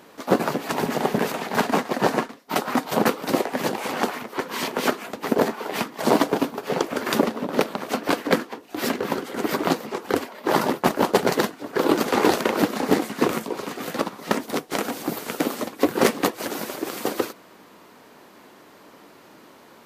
Shaking a box of things
Items include a pile of Sega Game Gear catridges, and inflatable packing material.
jumbling, jumble